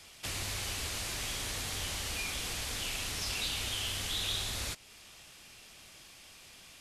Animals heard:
Red-eyed Vireo, Scarlet Tanager